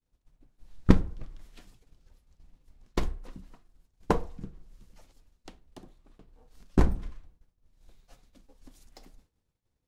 Things falling on the floor
falling, floor, things